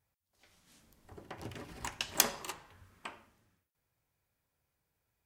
Puerta abre
Abrir, entrar, Puerta